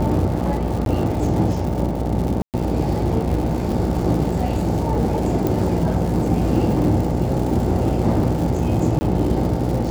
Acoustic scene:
subway